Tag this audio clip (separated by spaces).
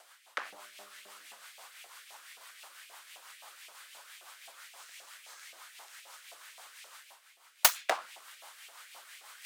power electricity off speakers contact